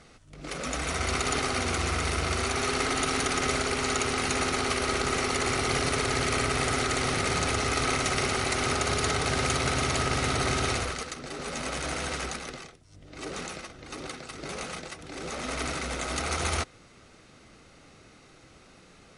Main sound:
sewing machine